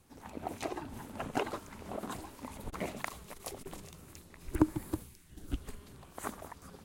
horse chewing tree bark
a field recording of a horse biting off and chewing tree bark. the flies heard on the background were circling around the horse's eyes.
PCM M10
animal, chewing, eating, flies, nature, tree, tree-trunk